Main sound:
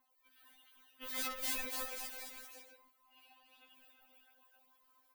sneeze